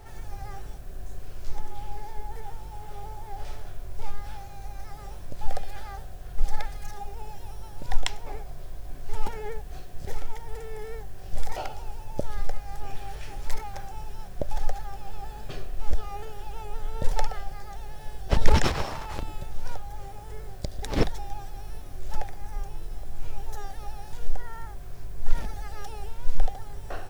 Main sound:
mosquito